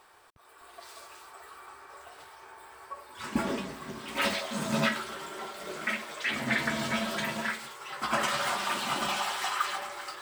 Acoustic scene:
restroom